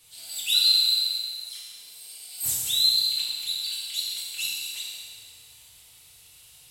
Insulation Board Scraping Against Glass Various
Smash, Friction, Hit, Boom, Impact, Bang, Tool, Crash, Plastic, Steel, Tools, Metal